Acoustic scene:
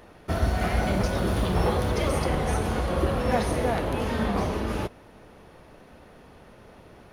crowded indoor